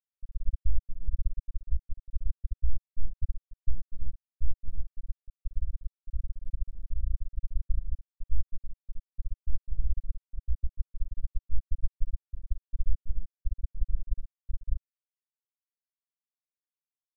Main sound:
mosquito